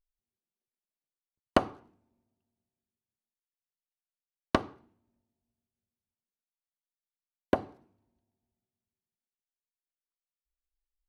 Wood - Steel on Wood 4
Tree stump hit four times with a hammer.
tree-stump, woodwork, tools, wood, hammer, 4bar, impact, hit